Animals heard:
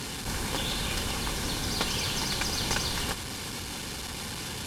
Ovenbird, Red-eyed Vireo